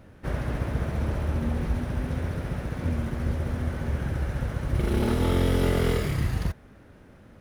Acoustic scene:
street